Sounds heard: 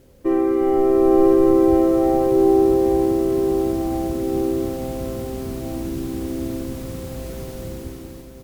piano, keyboard (musical), musical instrument, music